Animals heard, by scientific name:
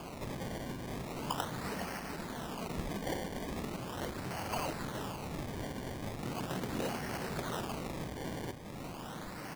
Eunemobius carolinus